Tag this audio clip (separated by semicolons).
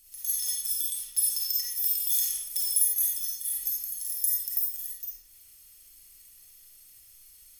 0; vol; key; shaking; chimes; natural; egoless; sounds